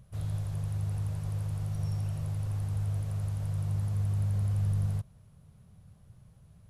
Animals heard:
Red-winged Blackbird